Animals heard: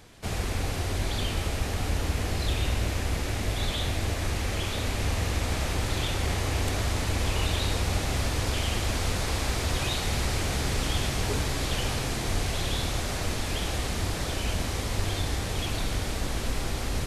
Red-eyed Vireo